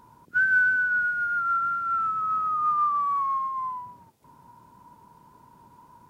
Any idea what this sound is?
A short high whistle